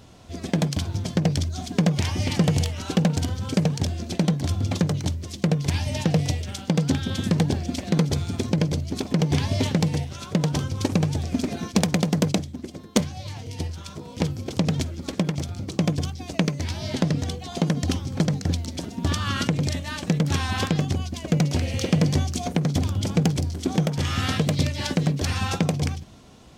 Ugandan song and drums
A local music group called Clone perform a lively song and dance with a group of drummers at Dewe near Kampala in Uganda. Recorded on Zoom H2.
africa, african-drums, beat, drum, drums, folk-music, folk-song, live-performance, percussion, rhythm, uganda